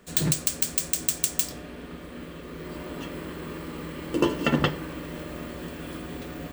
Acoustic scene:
kitchen